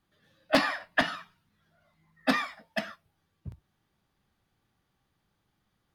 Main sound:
cough